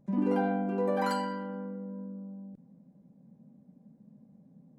a dreamy harp flourish. perfect for transitions or dream sequences.